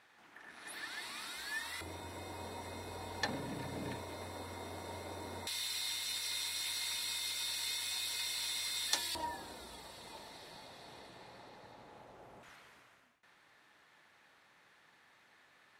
Samsung V40 - 5400rpm - BB
A Samsung hard drive manufactured in 2001 close up; spin up, and spin down.
(sv4002h)
rattle, machine, drive, hdd, disk, hard, motor